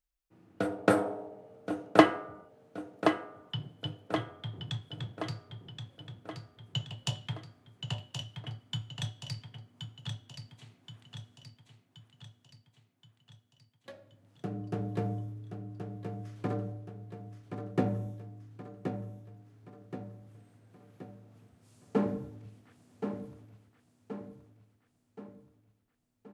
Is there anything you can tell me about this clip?
Playing various Asian drums in a Tokyo drum museum. Recorded on a Zoom H4 in June 2008. Light eq and compression added in Ableton Live. Some single hits and rhythms.